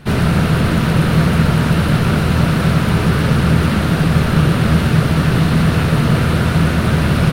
A big fan humming.
air-conditioning, ambiance, ambience, ambient, atmosphere, background, buzz, drone, fan, hum, machine, noise, vent